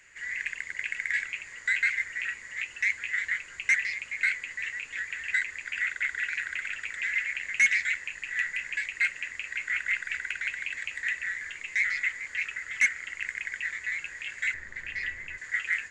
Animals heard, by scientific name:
Boana bischoffi, Sphaenorhynchus surdus